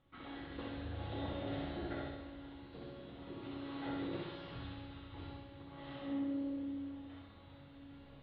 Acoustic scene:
elevator